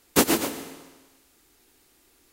processed brush drum created from sotware synthesizer
brush, drum, rustle, soft, synthetic